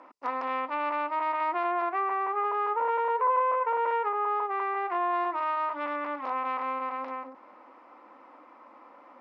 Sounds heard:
trumpet, brass instrument, musical instrument, music